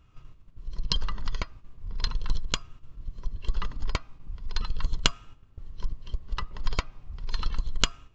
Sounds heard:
mechanisms